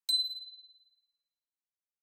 Small Bell #2
Small metal bell
Audient mic pre, Rode NTK, X Noise, low cut
Ping!
bell, chime, chiming, christmas, ding, dingalong, fairy, magic, metal, ping, ring, ringing, small, ting, tiny, tubular